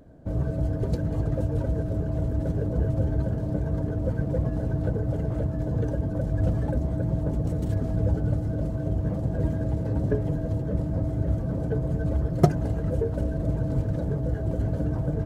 SE MACHINES MILL's mechanism 08
One of the machines in watermill.
rec equipment - MKH 416, Tascam DR-680
industrial, machine